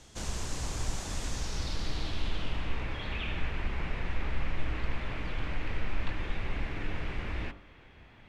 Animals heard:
Red-eyed Vireo